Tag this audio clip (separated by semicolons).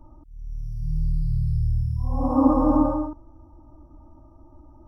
csound; ominous; spectral; sonification; moan